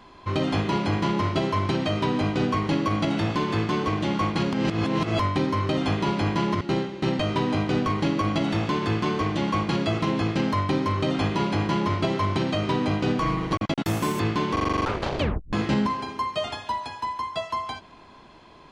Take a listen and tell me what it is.
Stupid piano loop originally maked for hardtek song